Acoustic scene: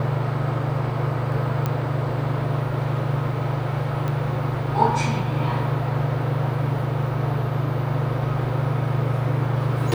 elevator